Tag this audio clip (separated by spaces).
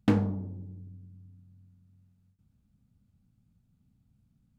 mid tom